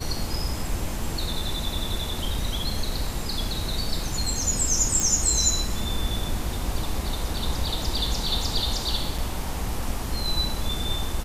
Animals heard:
Black-and-white Warbler, Black-capped Chickadee, Ovenbird, Winter Wren